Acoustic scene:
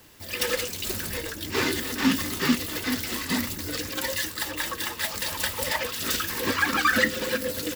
kitchen